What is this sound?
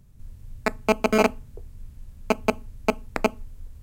MobilePhone MagneticInt PartIII
Third section of an Iphone 4 cycling while attached to a dock (some kind of unshielded Sony alarm/personal stereo). Recorded with Edirol R-05. Some distortion, not from the recording. Unprocessed. Hotel room ambience. Full version is posted as well.
interference, magnetic-interference, mobile